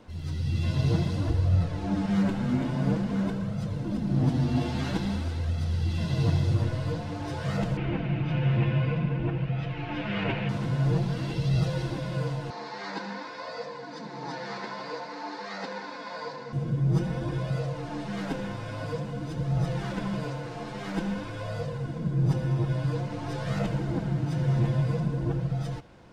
HV-longtrainidea
This is not a friendly train, maybe a train of war with dangerous cargo.
Made with Nlog PolySynth and B-step sequencer, recorded with Audio HiJack, edited with WavePad, all on a Mac Pro.